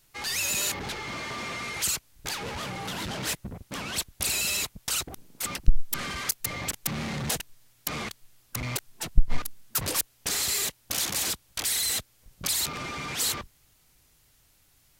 Tape noises - sqiggles, slowing down, speeding up, pausing
Tape noises created by speeding up and slowing down cassette tapes and manipulating the pause button.
mechanical, noise, music, tape